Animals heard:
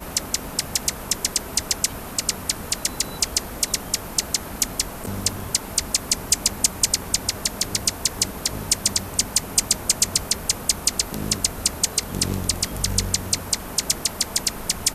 White-crowned Sparrow